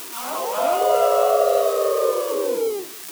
In Act I of Leading Ladies, the Moose Lodge members call out "Awhoo". I recorded the cast making the call, which was then used during the performance. Recorded with a Zoom H2.
Moose, Leading, life-recording, Ladies, Lodge, moose-call, awhoo